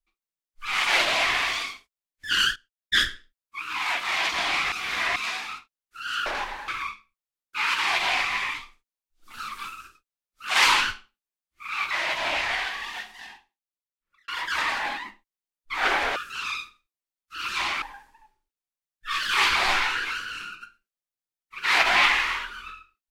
Screeching Tyres
A sequence of 16 tyre squeals that might be a useful accompaniment in a car chase scene. Each of the squeals is separated by some silence so should be easy to edit. All of the squeals go from right to left; just flip the channels if you need the opposite. If you need mono, mix the two channels together, there shouldn't be any phase cancellation issues.
These have actually been created by dragging a rubber hot water bottle over a tiled floor - this is an old Foley trick.
Recorded using a pair of Sennheiser MKH 8040s in XY configuration.
car-chase, screeching-tires, screeching-tyres, squealing, squealing-tyres, tires